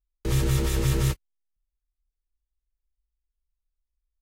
DnB&Dubstep 012
DnB & Dubstep Samples